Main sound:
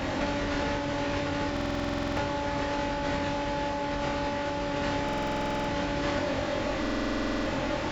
fan